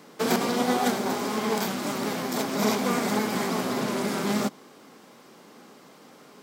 bees - a lot of them
The entrance hole of our bee hive. Quite busy bees, collecting pollen, at this special moment from the balsam near the fish ponds.
Set the Zoom H2 in front in 360° mode.
bee, beeflight, beehive, bees, buzz, buzzing, flight, fly, insect, naute